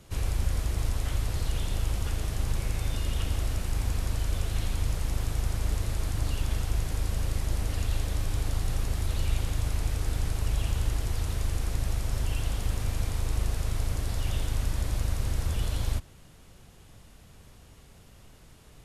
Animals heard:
Red-eyed Vireo